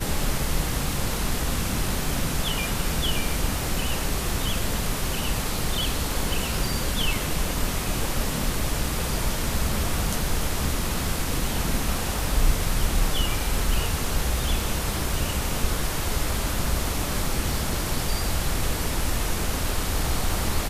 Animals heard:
American Robin